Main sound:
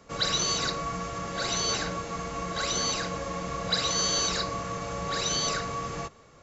slide rail